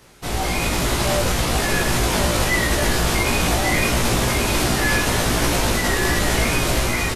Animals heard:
Yellow-backed Oriole